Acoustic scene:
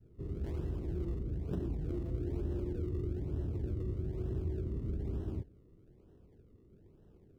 bus